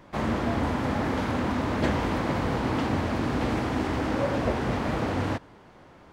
140814 Graz MainStationPlaza F
Surround field recording of the square outside the main railway terminal in Graz/Austria, facing the train station away from the bus terminal. City traffic can be heard in the background, people are walking in the mid and near field.
Recorded with a Zoom H2.
These are the FRONT channels of a 4ch surround recording, mics set to 90° dispersion.
ambiance, open, urban, exterior, city, Europe, public, busy, field-recording, footsteps, Graz, traffic, people